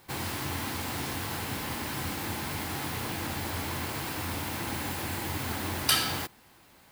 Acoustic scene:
restaurant